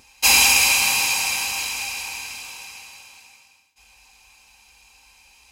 this series is about transition sfx, this is stacked sound effects made with xsynth,dex and amsynth, randomized in carla and layered with cymbal samples i recorded a long time ago
transition, woosh, cymbal, white, hit, sfx, crash